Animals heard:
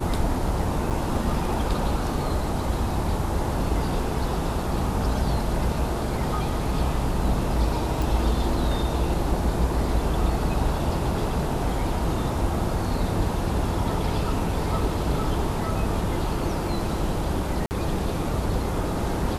Canada Goose, Red-winged Blackbird